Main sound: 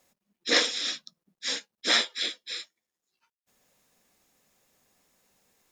sniff